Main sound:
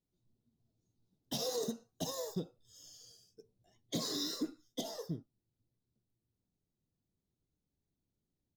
cough